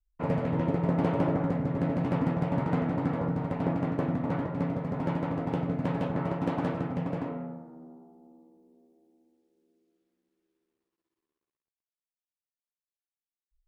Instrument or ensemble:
timpani